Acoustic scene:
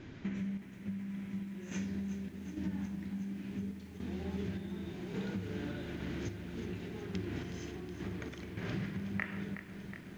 restaurant